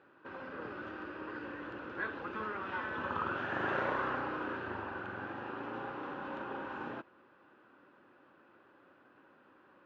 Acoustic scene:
residential area